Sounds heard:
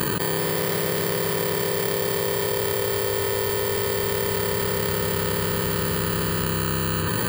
piano, keyboard (musical), musical instrument, music